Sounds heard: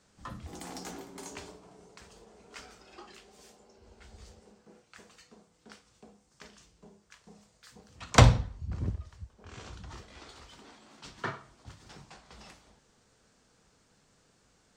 door open close, footsteps, running water